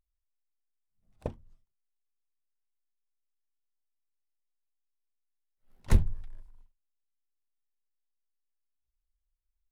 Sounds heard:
motor vehicle (road), vehicle